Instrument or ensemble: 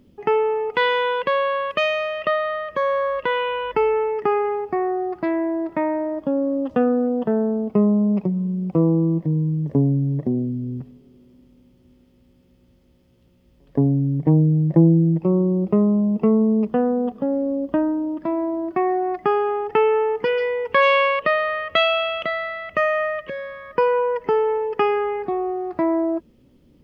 electric guitar